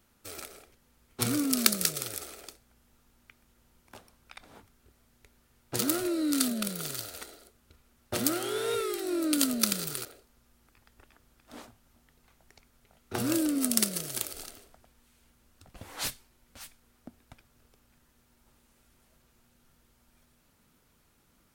Grinding more herbs in a coffee grinder.
coffee, grinder